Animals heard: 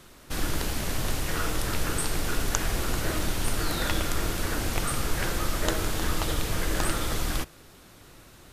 American Crow, Red-winged Blackbird